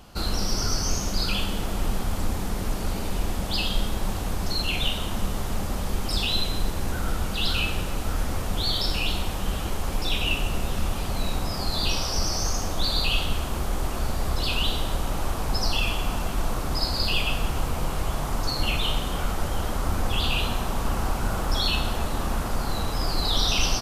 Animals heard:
American Crow, Black-throated Blue Warbler, Red-eyed Vireo